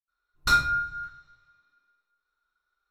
F5note (Glass)
Water glass struck by chopstick. Notes were created by adding and subtracting water. Recorded on Avatone CV-12 into Garageband; compression, EQ and reverb added.
fast-attack, strike, medium-release, clear-note, single-note, Water-glass